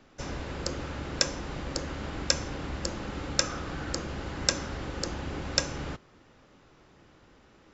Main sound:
valve